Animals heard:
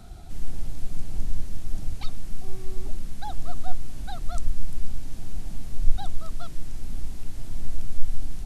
Hawaiian Petrel